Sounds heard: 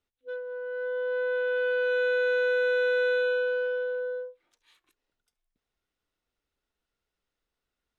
wind instrument and woodwind instrument, musical instrument, music